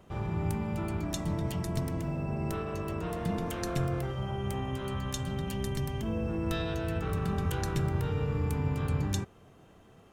After Voyage 01
a short piece of music
electronic, soft, music, short, theme